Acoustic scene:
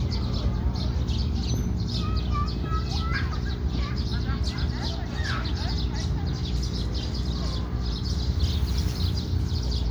park